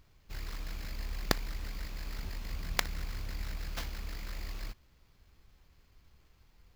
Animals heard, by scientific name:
Leptophyes laticauda